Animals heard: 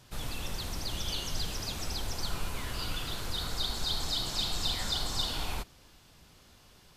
Ovenbird, Red-eyed Vireo